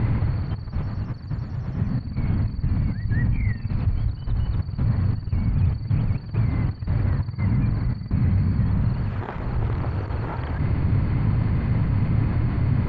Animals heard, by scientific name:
Gryllus campestris